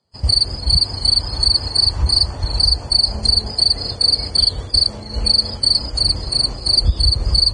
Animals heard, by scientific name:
Gryllus campestris